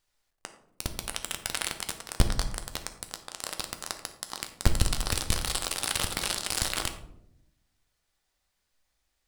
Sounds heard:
fireworks, explosion